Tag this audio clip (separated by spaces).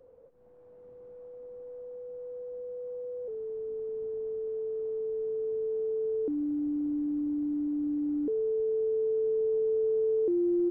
Alarms Audacity Emergency Firefighter Free Police Sound